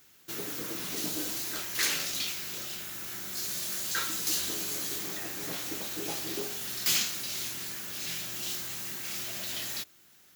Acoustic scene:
restroom